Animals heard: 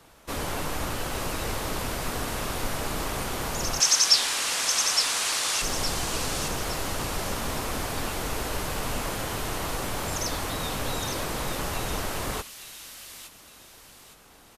Mountain Chickadee